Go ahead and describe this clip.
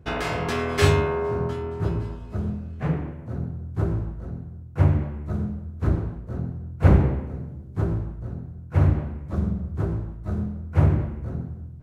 Jaws of life
Let's make this world a better place together. USe this for WHATEVER I don't care!!!!
This sounds kind of like jaws with some strings undertones... no idea what to do with this thing. TAG! you're it.
Let's turn the volume up to 11!!!! Let's all be rockstars together. :) Sounds fun, right?